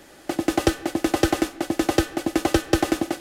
Slightly more strictly. This gives you a more straight 16th feeling with some 8th notes included that points out the beat.